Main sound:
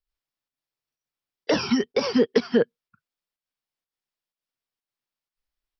cough